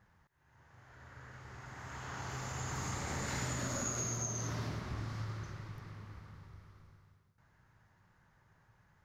Car Pass Whistling - CherryGardens
Car passes on a country road, right to left making a whistling sound. I stopped on the side of the road to have a break and took the opportunity to grab some binaural field-recordings.
automobile, car-pass, country-road, field-recording